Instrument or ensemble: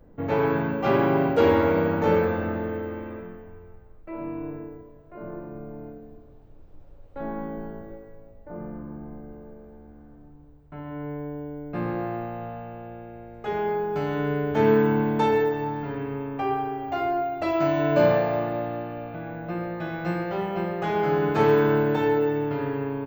solo piano